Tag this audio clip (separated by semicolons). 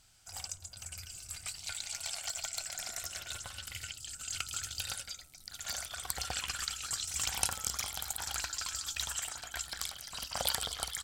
AKGC1000s; bowl; sound-experiment